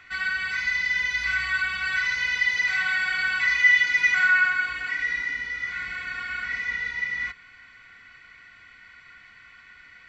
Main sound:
siren